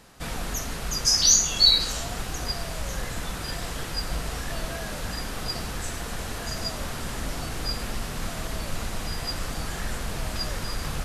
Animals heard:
Orange-billed Nightingale-Thrush